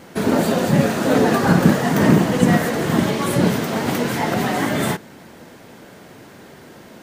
London Subway accordion music
Sound of London subway, where we can hear an accordion being played